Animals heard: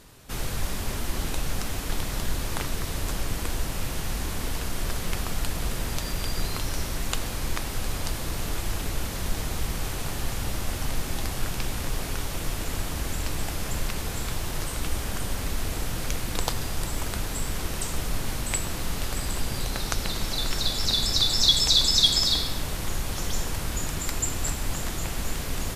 Black-throated Green Warbler, Eastern Chipmunk, Ovenbird